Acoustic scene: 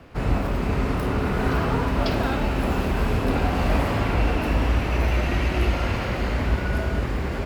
street